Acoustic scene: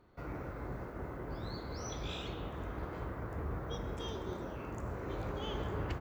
park